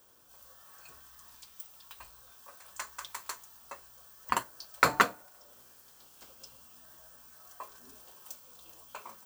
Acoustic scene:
kitchen